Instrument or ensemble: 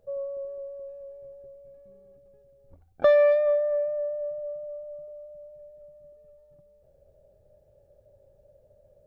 electric guitar